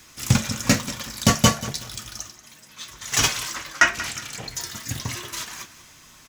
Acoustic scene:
kitchen